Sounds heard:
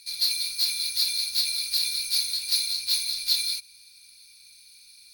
bell